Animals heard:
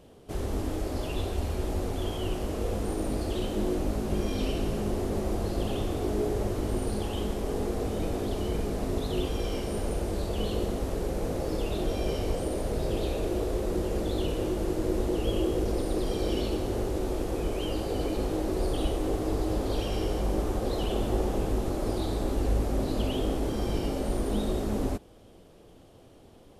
Blue Jay, Red-eyed Vireo, unidentified bird